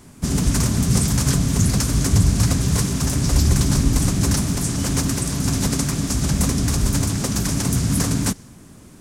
20180421.rain.thunder.26
Rain falling, with thunder. Clippy XLR EM172 Matched Stereo Pair (FEL Communications Ltd) into Sound Devices Mixpre-3. Recorded at Sanlucar de Brrameda (Cadiz province, S Spain)
field-recording, rain, storm, thunderstorm, weather